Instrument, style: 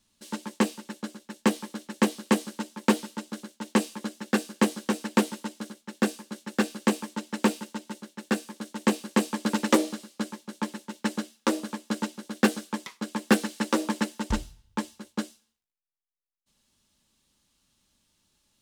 drum kit, rock